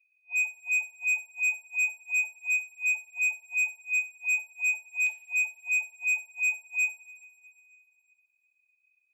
CASSOU Chloe 2018 bombe sec
On Audacity, I created a new audio station with a duration of 7 seconds .. With the Wahwah effect and some adjustments the audio track has become sinus that is to say it is composed of low and high. The sound is reminiscent of a bomb timer that is ready to explode. Fades in opening and closing can feel the stressful atmosphere created by the effect. In the end, one wonders what will happen ... .. A net stop allows to return to reality.
bombe, clock, echo